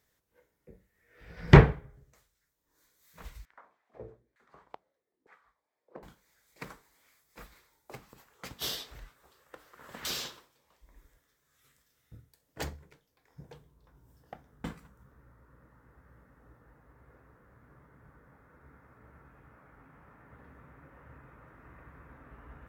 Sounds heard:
footsteps, wardrobe drawer open close, window open close